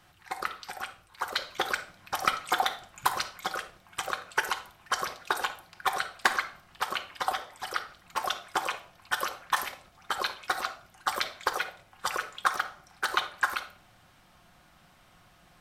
Dog - Drinking
A dog drinking some water in his bowl - interior recording - Mono.
Recorded in 2002
drinking, dog, drink